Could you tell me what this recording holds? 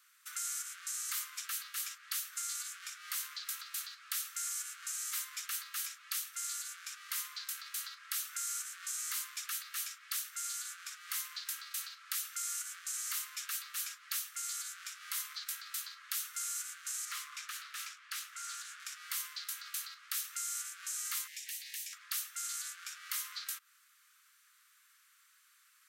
Infinite Meteor Rain
few analog synths